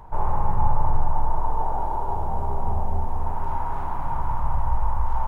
ambienta-soundtrack metaphisical-death
dark synthesized sound bounced out of metaphisical function standalone some years ago, now strongly re-processed in soundforge. It's designed to be placed @ the end of a mix, after overloads and devastations, as 'death sound'tail. This is part of a soundesign/scoring work for a show called "Ambienta": an original performance that will take place next summer in Italy. It's an ambitious project that mix together different artistic languages: body movement, visions, words.. and of course, music and sounds. Maybe useful for someone else.
tension, ambience, cinematic, death, dark, sad, tense, soundesign, scoring, synth, effect, fx, sinister, atmosphere, sound-effect, scary, illbient, bad, abstract, spooky, synthesizer, processed